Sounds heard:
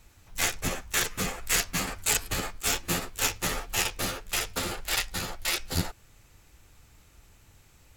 scissors, domestic sounds and home sounds